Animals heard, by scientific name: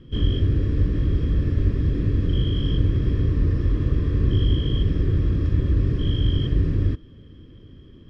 Oecanthus pellucens